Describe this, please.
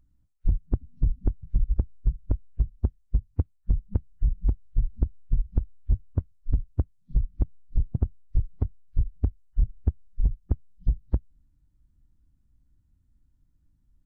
Irregular fast heartbeat
recorded with a commercially available fetal heartbeat monitor, placed on a young female adult who has heart palpitation issues after rigorous exercise.
monitor, irregular, heart